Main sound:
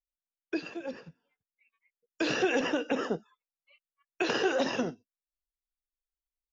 cough